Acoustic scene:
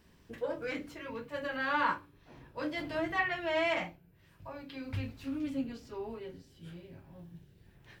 elevator